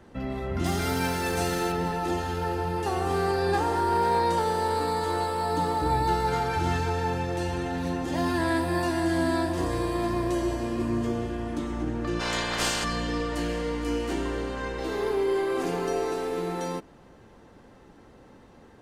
Thanx to digifishmusic!